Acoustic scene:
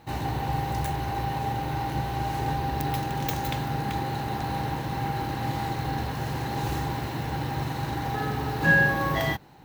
elevator